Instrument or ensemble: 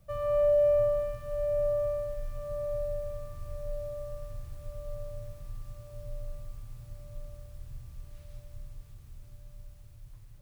grand piano